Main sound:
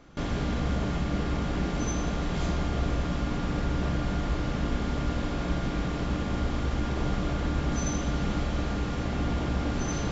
fan